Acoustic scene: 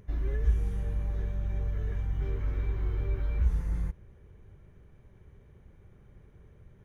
car